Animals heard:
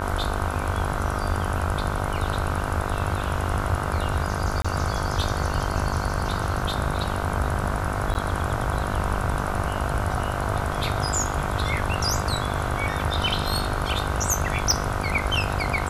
Gray Catbird, Red-winged Blackbird, Song Sparrow, Swamp Sparrow